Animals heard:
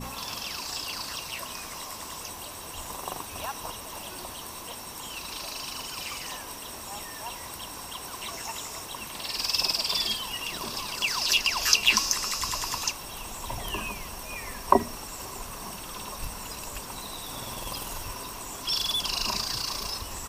Gray Apalis, Spectacled Weaver, White-headed Woodhoopoe